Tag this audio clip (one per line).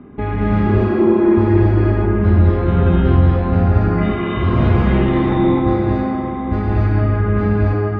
Experimental
Loop